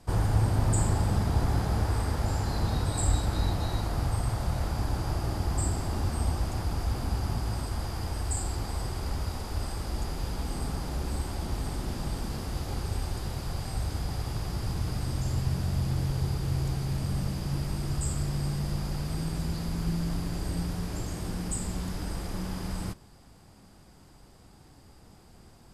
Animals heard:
unidentified bird